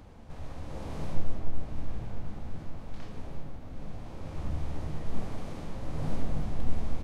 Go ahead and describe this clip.
Wind blowing gusting through french castle tower
High winds blowing through a turret at the top of a castle.
Recorded from the top turret of the Citadel at Sisteron France
air, Astbury, blow, blowing, blowing-wind, breeze, castle-turret-wind, draft, France, gale, gust, gusts, howling, mistral, nature, storm, strong, trees, wafting, weather, wind, windy, zephyr